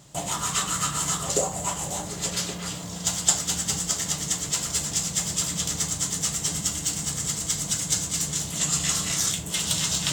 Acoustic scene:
restroom